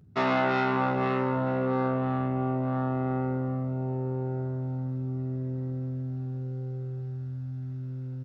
Two octaves of guitar power chords from an Orange MicroCrush miniature guitar amp. There are two takes for each octave's chord.
distortion, guitar, chords, miniamp